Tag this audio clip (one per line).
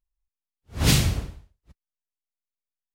luft
swhish
woosh
whip
punch
fighting
wish
swing
swish
wisch
air
swoosh
wind
swosh
attack
whoosh
swash